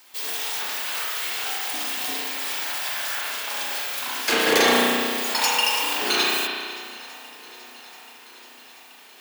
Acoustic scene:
kitchen